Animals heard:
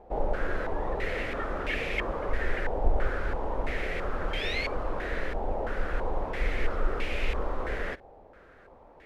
Erckel's Francolin, Hawaii Amakihi